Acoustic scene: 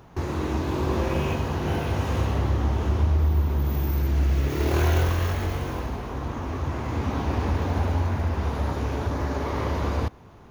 street